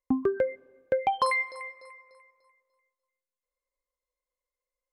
131659 bertrof game-sound-intro-to-game & 80921 justinbw buttonchime02up 7
chime, sounds, attention